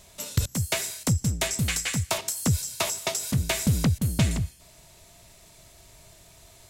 breaked loop !
made with a Roland MC-303 (this is not a factory pattern!)